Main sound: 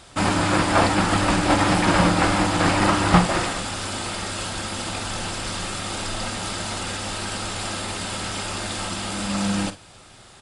washing machine